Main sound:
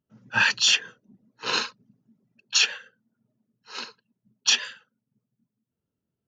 sneeze